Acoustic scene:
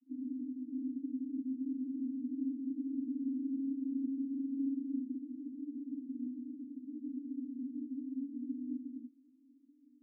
park